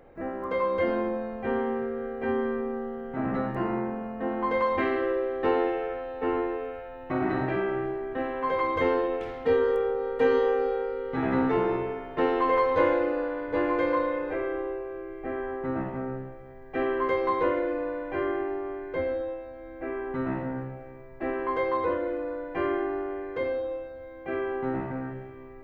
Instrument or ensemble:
solo piano